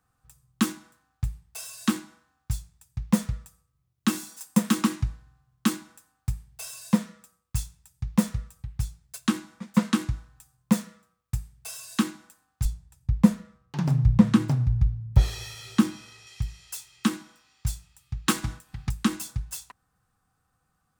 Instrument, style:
drum kit, funk